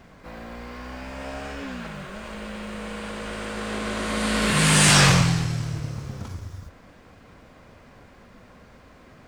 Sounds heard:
motorcycle, motor vehicle (road), vehicle